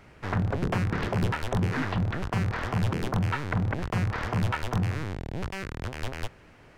InTro HoUSe ACIDRIYTHM
breakbeat, acid, drumloops, hardcore, rythms, sliced, processed, electro, glitch, experimental, idm, drums, electronica, extreme